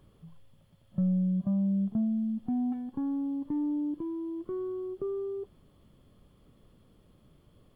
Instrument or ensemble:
electric guitar